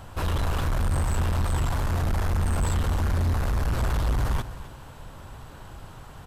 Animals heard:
Cedar Waxwing, Red-breasted Nuthatch, Red-eyed Vireo